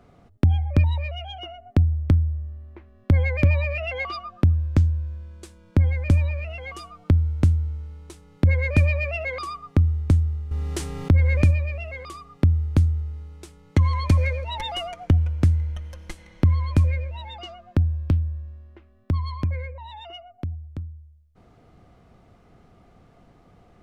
VCV rack [25thJuly2020]
A few seconds of today's tinkering.
VCV rack patch:25thJuly2020
modular, patch, rack, software, synth, synthesizer, vcv